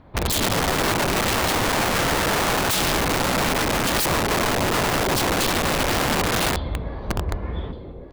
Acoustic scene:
residential area